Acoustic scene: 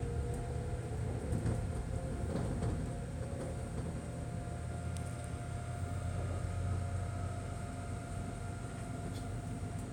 subway